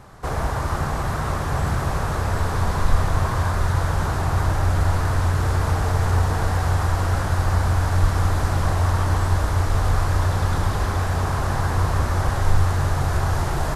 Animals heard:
Swamp Sparrow